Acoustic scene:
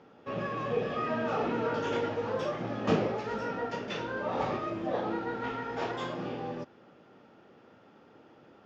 cafe